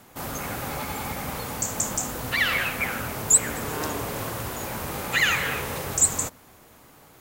Red-billed Chough (Pyrrhocorax pyrrhocorax) calling, other birds (Great Tit), bleating goats and buzzing insects in background. Sennheiser MKH60 + MKH30 into Shure FP24 preamp, Olympus LS10 recorder. Recorded at the Sierra de Grazalema, Cadiz (S Spain) near a place known as 'Salto del Cabrero'
mountain, ambiance, bleating, goat, nature, field-recording, chough, insects